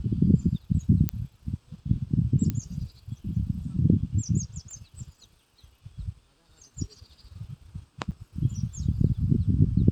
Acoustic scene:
park